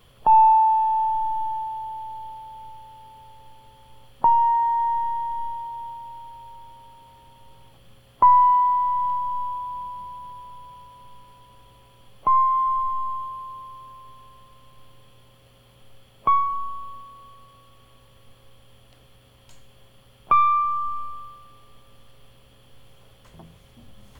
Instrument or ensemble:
electric guitar